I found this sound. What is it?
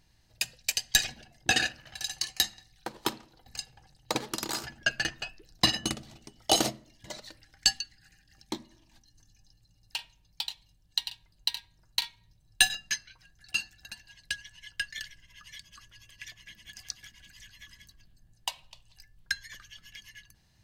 Dishes I moved around in the sink and against eachother. Some water and wet sounds too.
Recorded with Sony TCD D10 PRO II & Sennheiser MD21U.